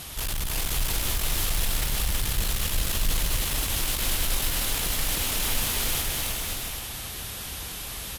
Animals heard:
Hawaii Amakihi